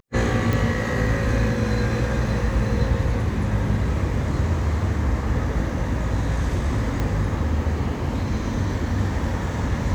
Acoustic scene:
street